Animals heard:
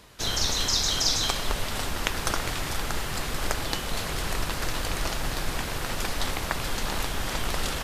Ovenbird